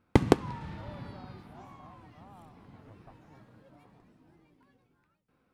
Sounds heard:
crowd, fireworks, human group actions, explosion